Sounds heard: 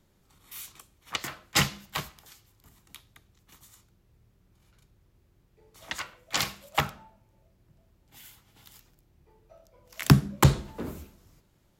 door open close, phone ringing